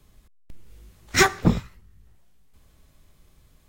jumping "hop!" sound!
Toon voice saying "hop" as he/she jumps and lands on the floor
alehop, cartoon, effort, hop, jump, Jumping, landing, sound, toon